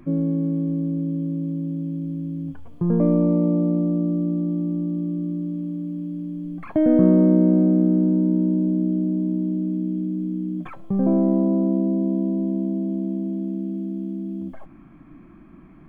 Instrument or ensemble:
electric guitar